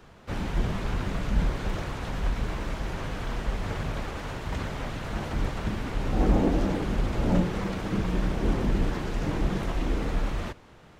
A brief mono recording of an afternoon thunderstorm. There is a tad of background traffic noise.